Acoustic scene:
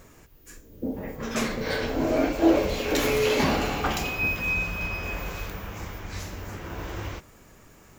elevator